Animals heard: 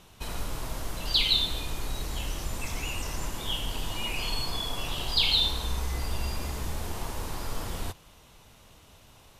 Black-throated Green Warbler, Blackburnian Warbler, Blue-headed Vireo, Eastern Wood pewee, Hermit Thrush, Scarlet Tanager